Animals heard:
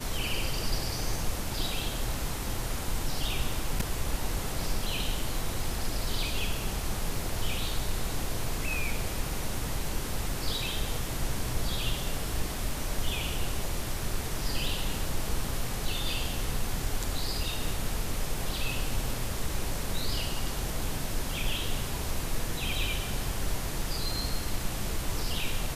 Black-throated Blue Warbler, Broad-winged Hawk, Great Crested Flycatcher, Red-eyed Vireo